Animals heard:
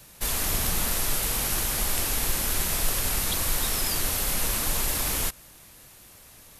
Hawaii Amakihi